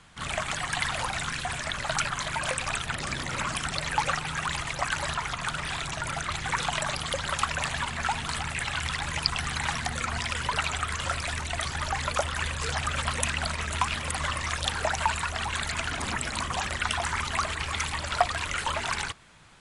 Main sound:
stream or river